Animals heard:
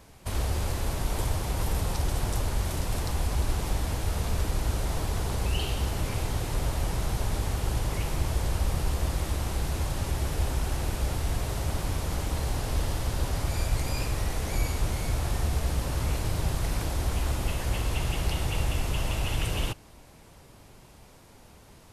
Great Crested Flycatcher